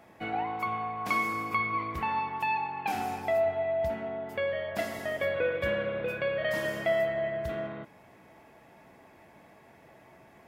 Instrumental composition - piano, bass, solo guitar, drums.
acoustic, atmospheric, guitar, instrumental, melodic, synthesizer